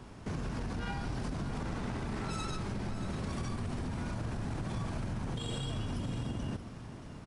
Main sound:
truck